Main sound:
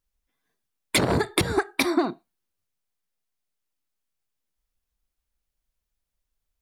cough